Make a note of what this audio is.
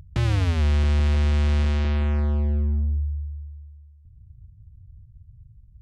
Jungle Bass Hit D1
Jungle Bass [Instrument]
Instrument, Jungle